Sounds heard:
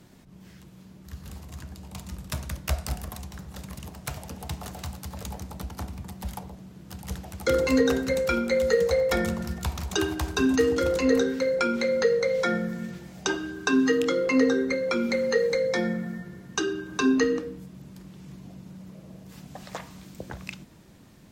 keyboard typing, phone ringing